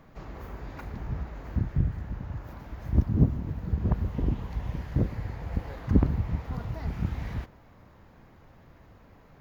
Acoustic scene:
street